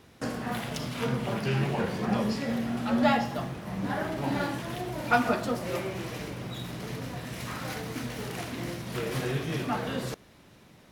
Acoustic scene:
crowded indoor